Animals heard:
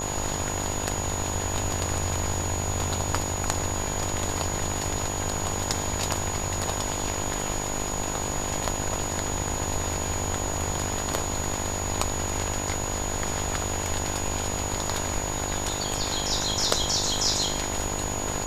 Ovenbird